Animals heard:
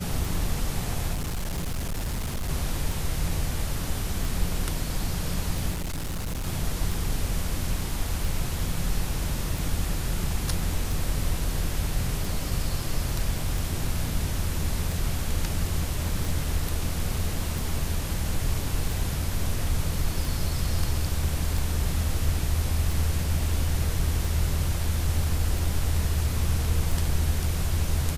Yellow-rumped Warbler